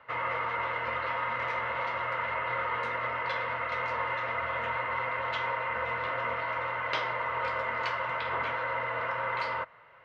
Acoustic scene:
restroom